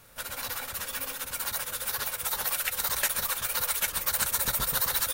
Foley that sounds like scratches on wood.